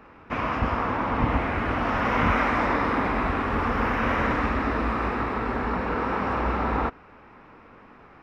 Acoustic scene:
street